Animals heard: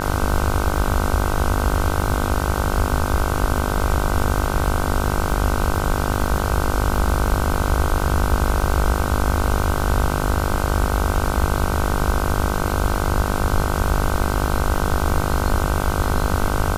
Red Crossbill